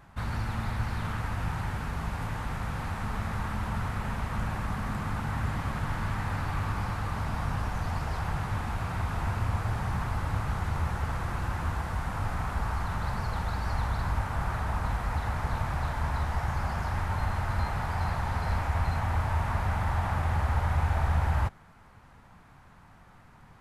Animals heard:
Blue Jay, Chestnut-sided Warbler, Common Yellowthroat, Ovenbird